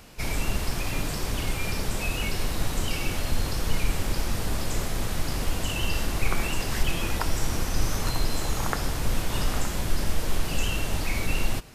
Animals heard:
American Robin, Black-throated Green Warbler